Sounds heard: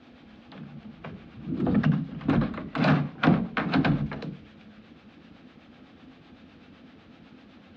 window open close